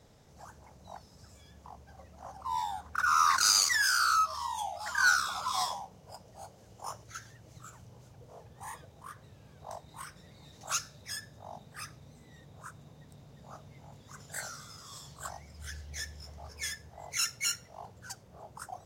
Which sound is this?
Australian Magpie (Western) 'Gymnorhina tibicen dorsalis', family group carolling warbling in Kings Park Perth Western Australia. Magpies call in family groups to locate each other, acert dominance and too defend their territory. (recorded August 2016, trimmed to 30s).
Magpie-carolling-warbling, Nature, Magpie, Australian-magpie, Australia, Morning, Field-recording, Peaceful, Urban, Park